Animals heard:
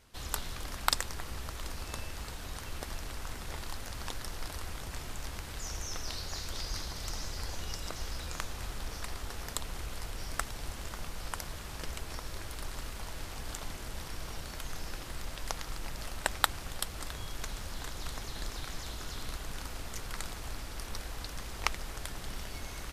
Black-throated Green Warbler, Hermit Thrush, Louisiana Waterthrush, Ovenbird